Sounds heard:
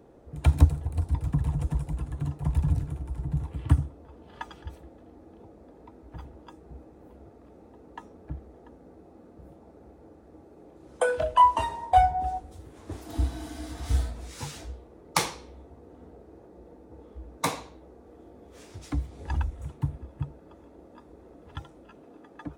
keyboard typing, light switch, phone ringing